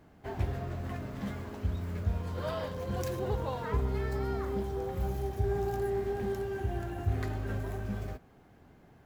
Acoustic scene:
park